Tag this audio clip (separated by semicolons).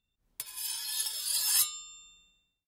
Scrape; Sword; Sharp; Knife; Metal